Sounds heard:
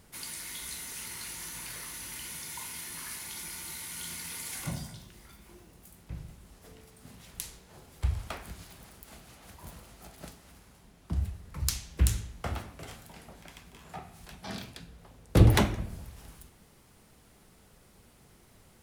door open close, footsteps, running water